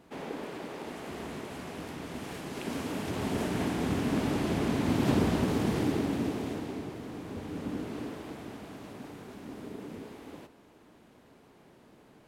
Ocean, Gran Canaria, Tasarte Beach
Taken at Tasarte Beach, a quite wild place in the south-west of Gran Canaria. An interesting sound, as the sound of the waves creates a kind of short echo or reverberation on the opposite cliff.
Atlantic, Beach, Gran-Canaria, Ocean, Sea, shore, Spain, surf, Tasarte-Beach, waves